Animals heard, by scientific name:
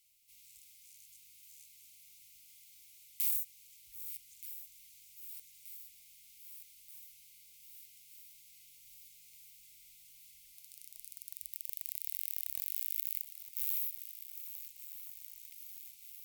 Isophya speciosa